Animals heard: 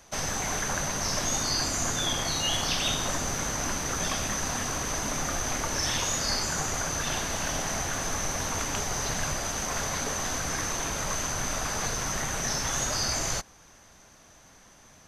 Orange-billed Nightingale-Thrush, Rufous-breasted Wren